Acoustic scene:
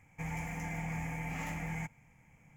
restroom